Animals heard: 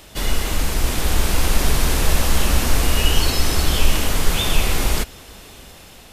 Hermit Thrush, Scarlet Tanager